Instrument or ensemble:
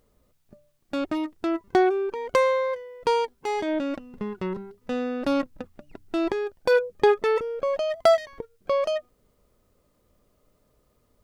acoustic guitar